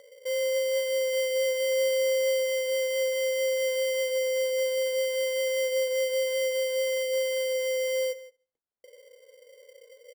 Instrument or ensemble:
ocarina